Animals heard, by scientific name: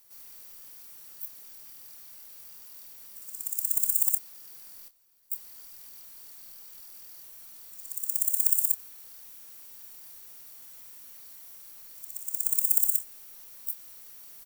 Chrysochraon dispar